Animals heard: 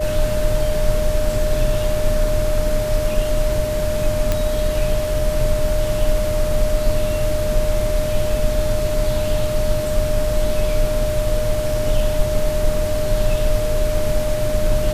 Red-eyed Vireo